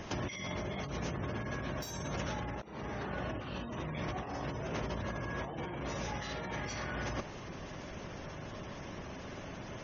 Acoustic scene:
crowded indoor